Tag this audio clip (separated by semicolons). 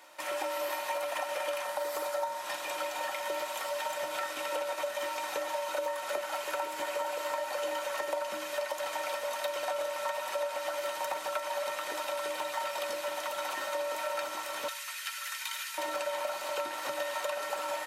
soundscape; water; ambiance; ambient; ambience; field-recording; tone; atmosphere; pipe; chill